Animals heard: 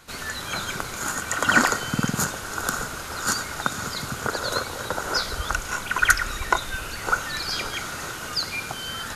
Hawaii Akepa